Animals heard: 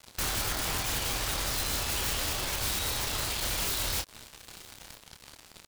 Gray Catbird, Ovenbird